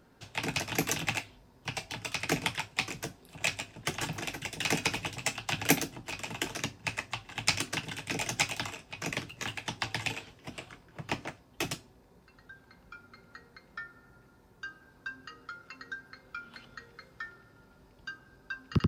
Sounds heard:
keyboard typing, phone ringing